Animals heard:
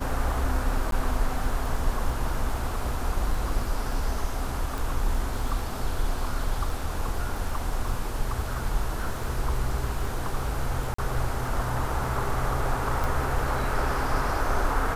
Black-throated Blue Warbler